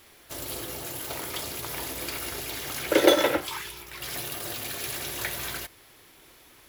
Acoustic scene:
kitchen